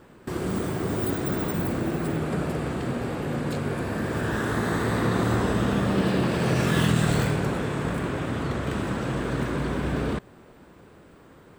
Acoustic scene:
street